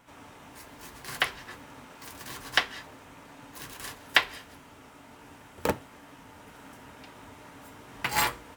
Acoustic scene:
kitchen